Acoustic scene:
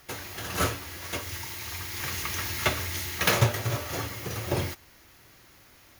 kitchen